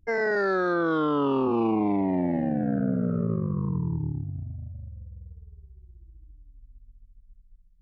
An experiment to see how many sounds I could make from a monophonic snippet of human speech processed in Cool Edit. Some are mono and some are stereo, Some are organic sounding and some are synthetic in nature. Some are close to the original and some are far from it.
processed, voice, sound, falling